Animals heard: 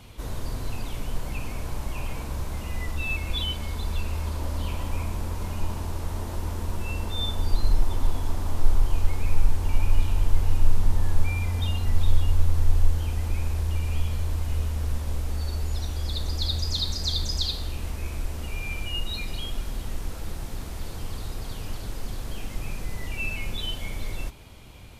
American Robin, Blue-headed Vireo, Hermit Thrush, Ovenbird